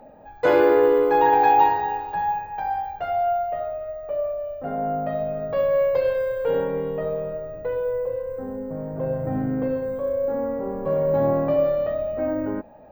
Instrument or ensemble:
solo piano